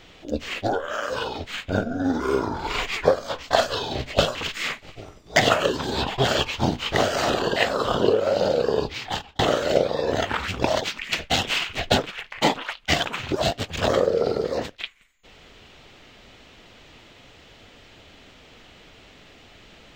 werewolf attack 2
The terrible attack of a giant werewolf, really scary and insane, monstrous voice. This is a effect I created for my horror short film Fera Mara.